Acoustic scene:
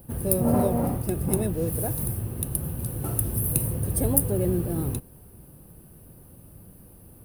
restaurant